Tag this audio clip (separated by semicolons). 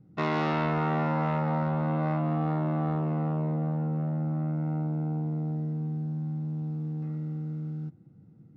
distortion; chords; miniamp; amp; power-chords; guitar